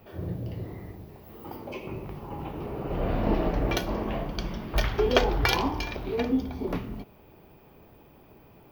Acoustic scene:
elevator